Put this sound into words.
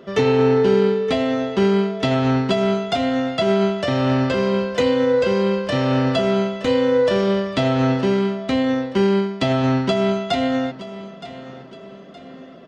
Laptop Piano Practice
Me practicing using the laptops keyboard.
Synth, practice